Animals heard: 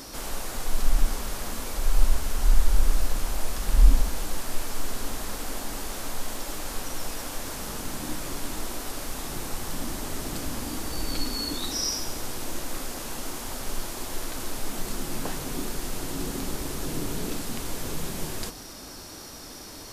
Black-throated Green Warbler